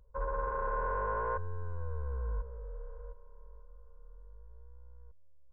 Viral Infection FX 02